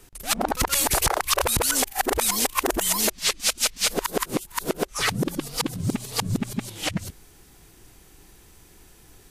A recording of a vinyl record pulled backwards after playing a hip hop beat.
beat, turntable, kick, dj, hip, hop